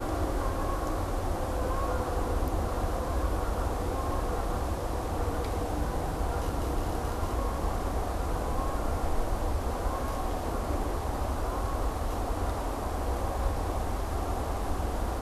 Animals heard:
Canada Goose